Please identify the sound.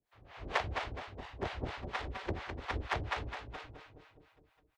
Royal Beat (At 140 bpm)
beat, rhythm, claps, march, lmms, loop, drum